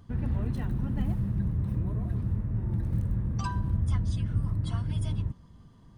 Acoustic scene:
car